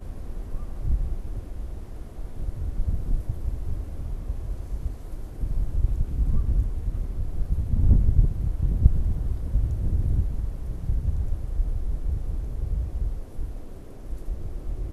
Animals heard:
Canada Goose